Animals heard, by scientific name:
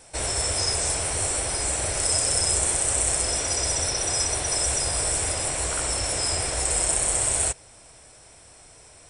Phyllomedusa distincta